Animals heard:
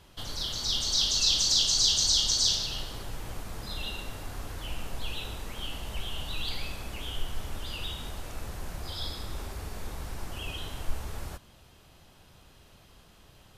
Ovenbird, Red-eyed Vireo, Scarlet Tanager